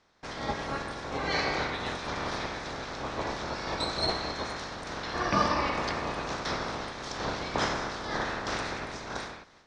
01-Osterport WaitingHall
Osterport Station in Copenhagen. Recorded in mono on 31st November 1980 on a Tandberg tape recorder at 3 3/4 ips with a dynamic microphone. Ambient sound from persons and one dog in the waiting hall with some kiosks.
waiting-hall, railway-station, ambience